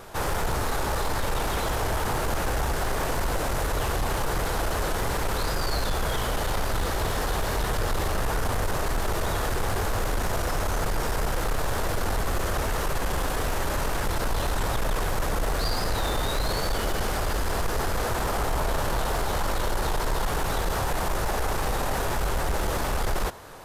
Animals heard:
Blue-headed Vireo, Brown Creeper, Eastern Wood pewee, Mourning Warbler, Ovenbird